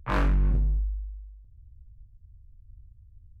Dub Sound G3 140bpm "Oehmm"
A dubstep saw made and modulated in Sytrus (FL Studio). 140bpm in G3. Left raw and unmastered for your mastering pleasure. An "oehmmm" sound.
sound, rough, synth, synthesizer, fx, robot, saw, flstudio, electronic, wah, warble, dub-step